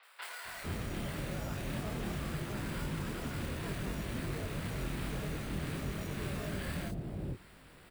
15 ambient swimming pool
Sounds from swimming pool
CZ, Czech, Panska, Pool